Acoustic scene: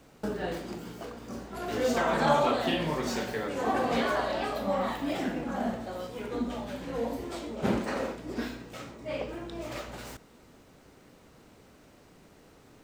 cafe